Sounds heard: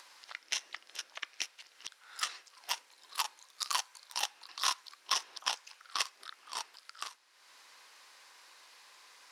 chewing and mastication